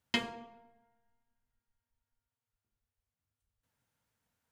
Tiny little piano bits of piano recordings
sound, horndt, marcus, noise, sounds